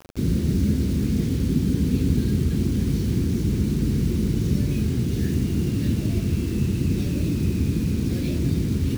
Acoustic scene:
subway